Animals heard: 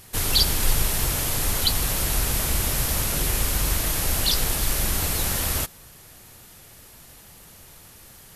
House Finch